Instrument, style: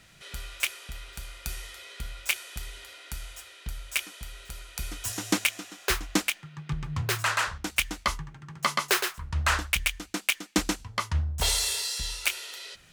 drum kit, blues